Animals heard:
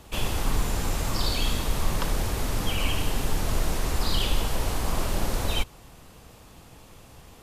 Red-eyed Vireo